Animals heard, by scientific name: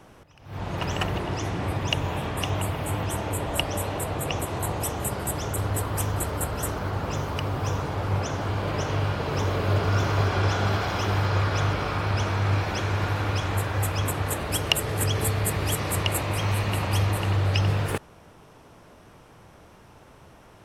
Yoyetta celis